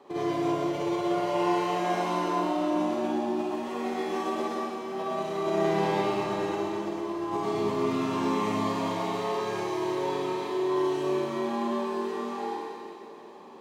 I used DAW Renoise to edit basic shepard tone and made this real. I hope You like it
analog, bass, distortion, electronic, hallucinogenic, infinite, oscillator, pitch, renoise, shepard, synth, ton, tone, up, wave